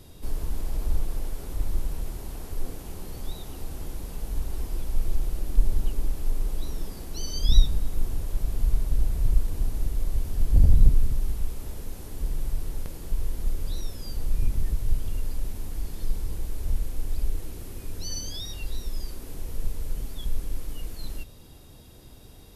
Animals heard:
Hawaii Amakihi